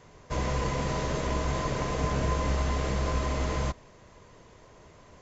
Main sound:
fan